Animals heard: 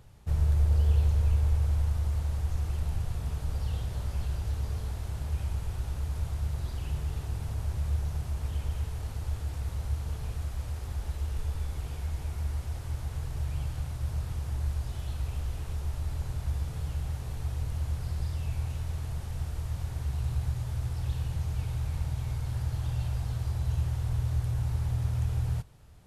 Red-eyed Vireo